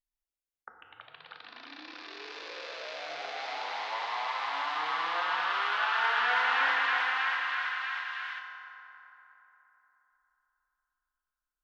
R-delayed 2bar
fx, riser, sound-effect